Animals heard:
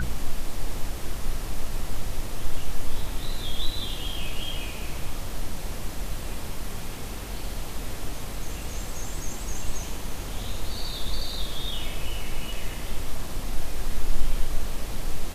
Black-and-white Warbler, Red-eyed Vireo, Veery